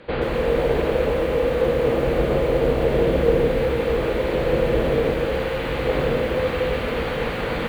Drone loop made using sample from KiwiSDR